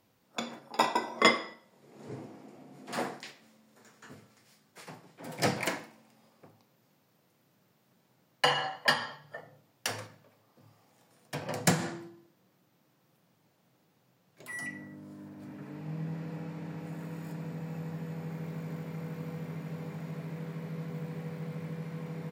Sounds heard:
cutlery dishes, microwave, wardrobe drawer open close